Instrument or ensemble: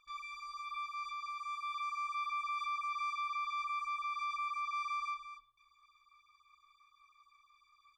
tenor saxophone